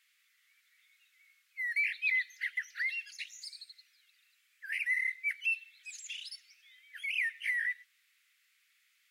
I put my microphones on my roof to be ready to record the birdsong early in the sunrise. Then there was a blackbird sitting close to the microphone and sang.
microphones two CM3 from Line Audio
And windshields from rycote